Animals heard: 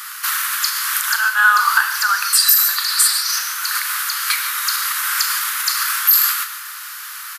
Black-throated Blue Warbler, Eastern Chipmunk